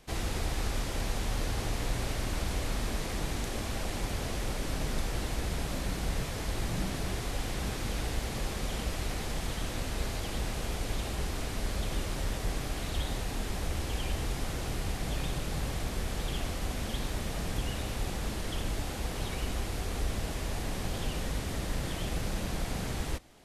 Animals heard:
Red-eyed Vireo